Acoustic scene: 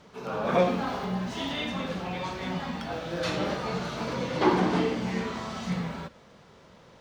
cafe